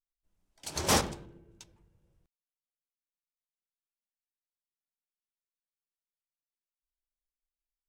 FX kill switch single record
multiple layer of switches in an old theatre